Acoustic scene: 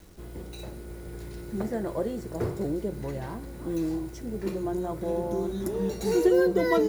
restaurant